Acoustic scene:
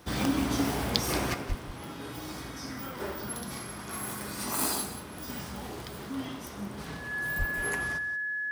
restaurant